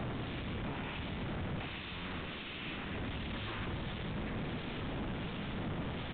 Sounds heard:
fart